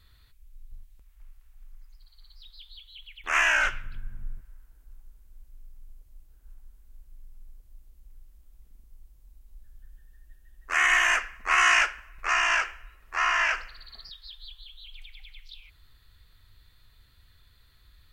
Varis raakkuu, vaakkuu / Crow, hooded crow cawing, chaffinch in the bg
Varis raakkuu voimakkaasti, taustalla peippo.
Paikka/Place: Suomi / Finland / Mikkeli / Anttola
Aika/Date: 19.05.1997
Field-Recording, Finnish-Broadcasting-Company, Finland, Birds, Lintu, Yle, Luonto, Nature, Bird, Linnut, Suomi, Soundfx, Tehosteet, Yleisradio